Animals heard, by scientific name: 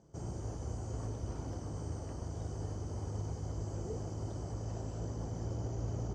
Neotibicen canicularis